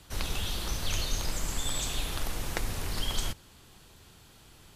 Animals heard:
Blackburnian Warbler, Red-eyed Vireo